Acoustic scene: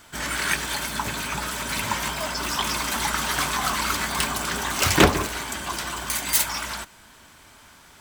kitchen